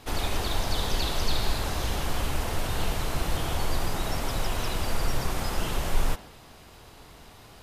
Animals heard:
Ovenbird, Red-eyed Vireo, Winter Wren